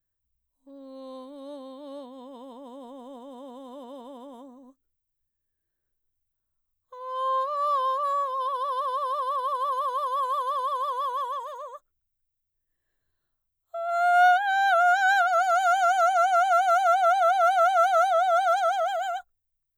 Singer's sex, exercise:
female, long tones